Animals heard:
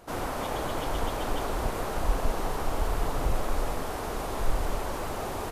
Steller's Jay